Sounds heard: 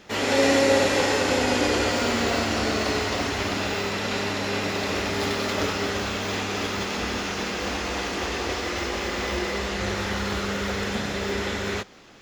vacuum cleaner